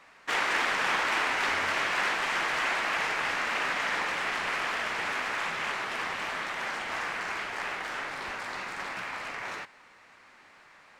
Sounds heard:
applause, cheering, shout, human group actions, human voice